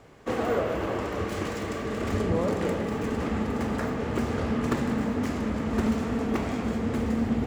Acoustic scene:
subway station